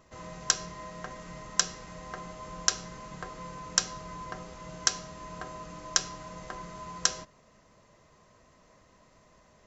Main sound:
valve